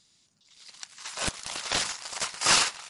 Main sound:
lawn mower